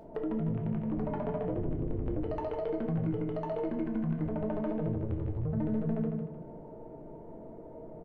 Mini Sequence FM
A Fast Sequence on a doepfer modular
FM -> VCA -> Waveshaping -> lopass gate
Spring Reverb
Bell, doepfer, FM, Modular, Noise, noodle, sequence, Synth, synthesis, Synthetic, Synthetizer, west-coast-synthesis